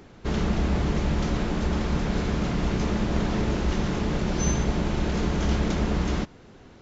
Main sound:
fan